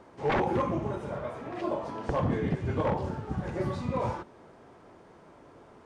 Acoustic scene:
crowded indoor